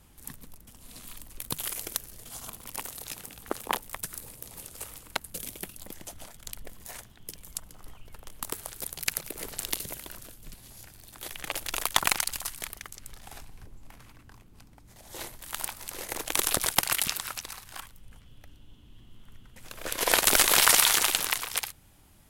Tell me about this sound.
Rocks falling over rocks, over a steep hill, like a cliff
Small rocks tumbling down a steep hill. We got in the van and drove down a rural road. On the side of that road, we found land with its topsoil removed, stripped also of its plants, but there were lots of rocks and a small cliff where rocks could tumble down. The location where this audio was recorded in Arkansas is shown in a video of our family adventure.
cliff, dirt, land, rocks, sand